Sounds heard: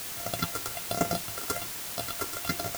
keyboard typing